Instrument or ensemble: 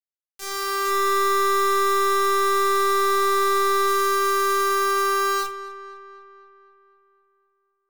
accordion